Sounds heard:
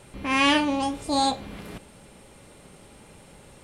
speech, human voice